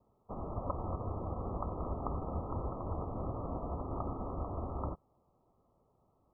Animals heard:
Ovenbird